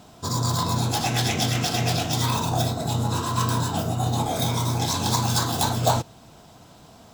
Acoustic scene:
restroom